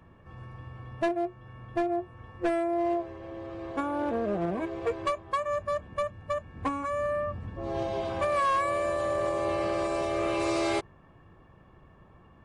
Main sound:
saxophone